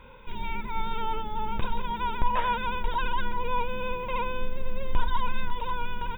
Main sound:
mosquito